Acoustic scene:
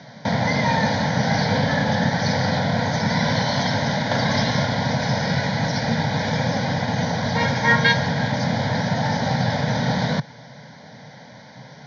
residential area